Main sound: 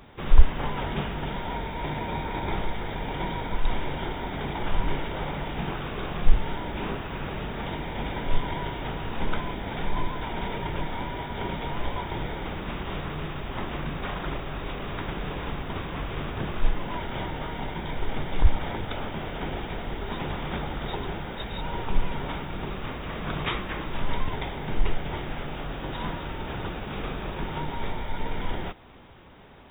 mosquito